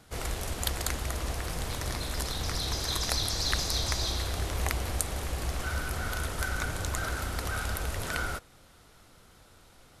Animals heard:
American Crow, Ovenbird